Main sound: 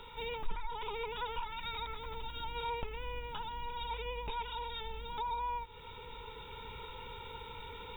mosquito